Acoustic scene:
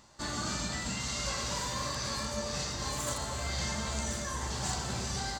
restaurant